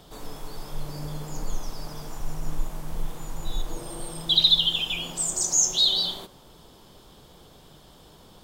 Sk310308 chaffinch plane 2
The sounds of a breezy spring day at Skipwith Common, Yorkshire, England. Many birds can be heard above the breeze but the prominent one is the song of the chaffinch. A light aircraft doing manoeuvres can be heard in the background.
atmosphere, bird-song, bird, aeroplane, chaffinch, field-recording, ambience